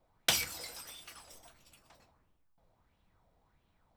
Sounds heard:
shatter, crushing, glass